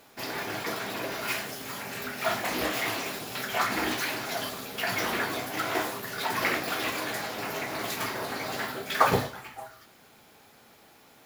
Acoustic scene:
restroom